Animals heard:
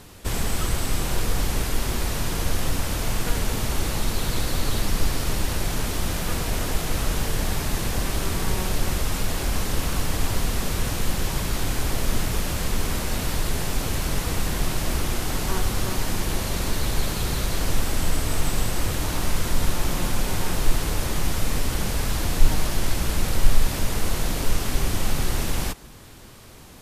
Golden-crowned Kinglet, Yellow-rumped Warbler